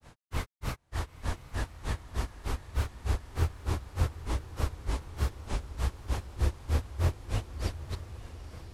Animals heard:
Common Yellowthroat, Northern Cardinal